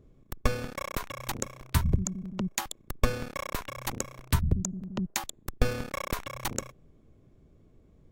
average funky
beat, harsh, industrial, loop, minimal, percussion, techno